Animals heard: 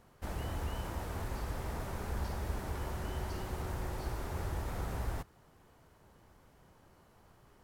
Tufted Titmouse